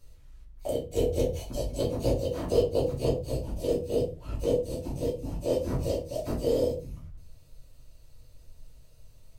A person making pig noises
animal, noise, noises, OWI, pig